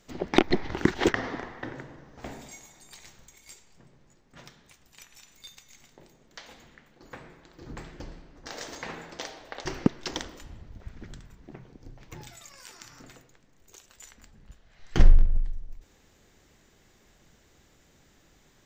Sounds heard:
door open close, footsteps, keychain